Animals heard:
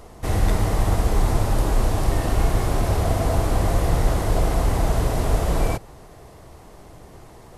Wood Thrush